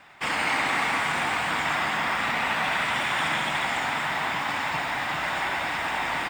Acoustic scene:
street